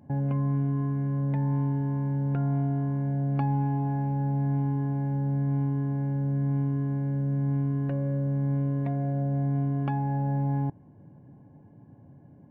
a drone and guitar harmonics on top